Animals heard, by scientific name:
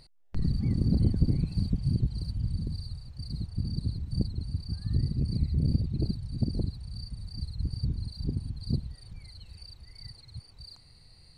Gryllus campestris